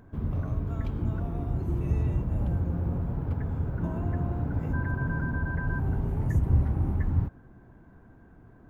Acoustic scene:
car